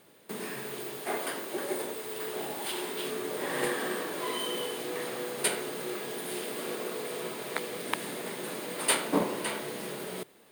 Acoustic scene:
elevator